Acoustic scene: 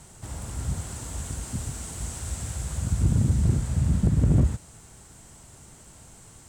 residential area